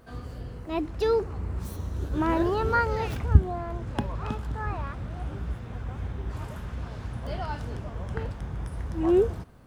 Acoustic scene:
residential area